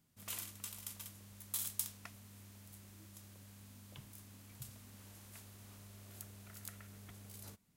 Kochendes Wasser auf Herd
this crackling noise came when some hot water got out of the pot while i was cooking water for my noodles :) sounds a little bit like electricity though